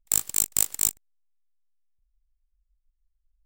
insects noise 002
A short electronic noise loosely based on insects.
ambience, ambient, chirp, electronic, evening, field, insect, morning, noise, pond, synthetic, water